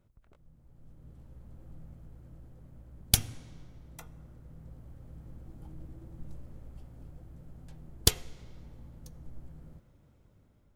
STE-015 Amplifier Stageline On : Of
Power button of a stageline amplifier.
amplifier, button, campus-upf, power, stageline, UPF-CS12